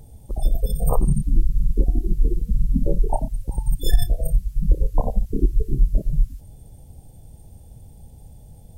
This sound was created by taking a file of solar irradiance data, and importing the data as a raw sound file using Audacity software. This is my first attempt to create sound from data; I hope to get better results later, but these may interest someone.
converted, data, irradiance, raw, solar, sun